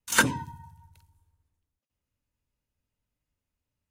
Construction tube hit sharp scrapy attack
Scrape on plastic construction tube
tube, hit, percussive